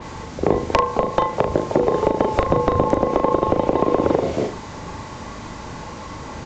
Rolling Can 28
Sounds made by rolling cans of various sizes and types along a concrete surface.